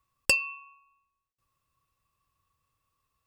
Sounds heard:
tap, glass